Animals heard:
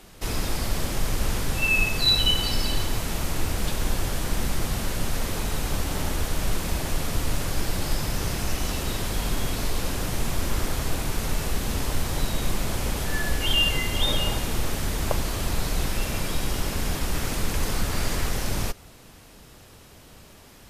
Black-capped Chickadee, Black-throated Blue Warbler, Hermit Thrush